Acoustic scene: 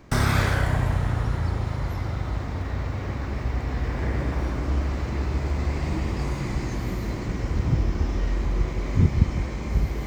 street